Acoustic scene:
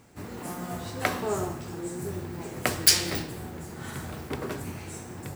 cafe